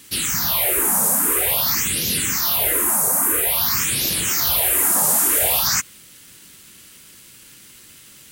Jimmy's White Noise Sweeps
These sci-fi synth sweeps were created by manipulating white noise with filter sweeps and other effects and then using noise reduction to remove the underlying white noise. You would need to pick through them and cut them up, but they can be useful for sound designing light graphic elements that move around and animate on and off.
frequency-sweeps, sci-fi, swooshes, whooshes